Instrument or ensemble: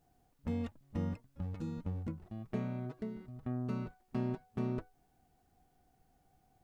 acoustic guitar